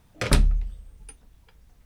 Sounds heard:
door, car, domestic sounds and home sounds, motor vehicle (road), vehicle